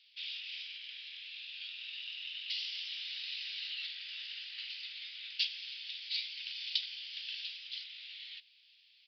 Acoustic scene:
street